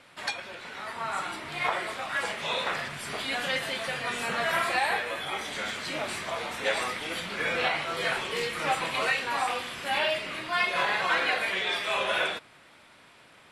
china pot bar 011110
01.11.2010: about17.30. in China Pot (China Kubek) Bar on Polwiejska street in the center of Poznan. I've pigged out.